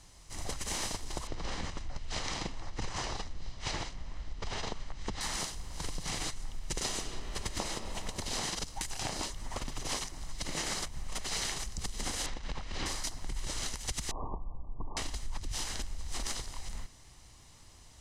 walking in snow
Just footsteps in snow. It's me, on my way to set some recording gear in a nearby shed.
Recorded with a TSM PR1 portable digital recorder, with external stereo microphones. Edited in Audacity 1.3.5-beta
cold, footsteps, moving, snow, walking, winter